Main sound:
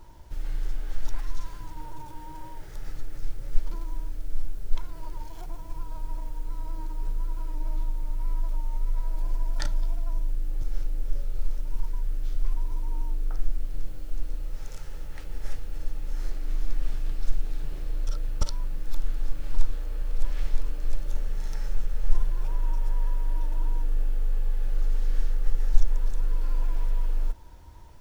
mosquito